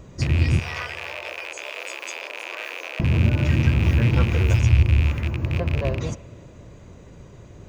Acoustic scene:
car